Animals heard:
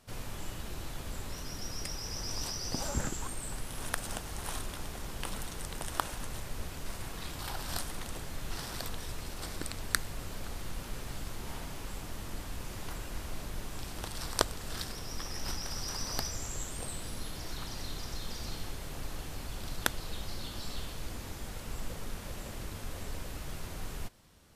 Blackburnian Warbler, Ovenbird